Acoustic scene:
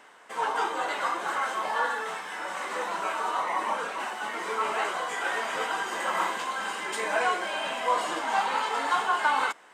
restaurant